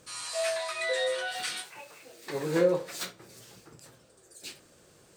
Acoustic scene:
elevator